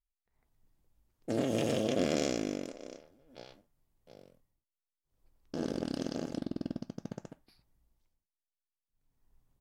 Farts, loud and flabby x7
Recorded on Zoom H4n.
7 comically loud and flabby fart noises suitable for scatological humour.
comedy, crap, fart, farts, flabby, funny, humor, humour, loud, poo, poop, scat, scatological, shit, trump